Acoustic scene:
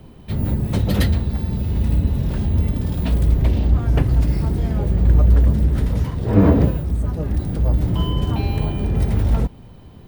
bus